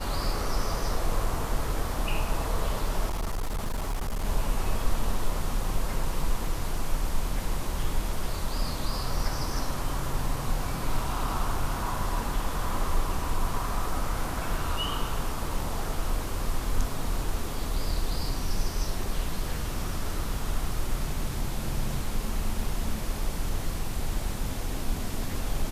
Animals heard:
Northern Parula, Swainson's Thrush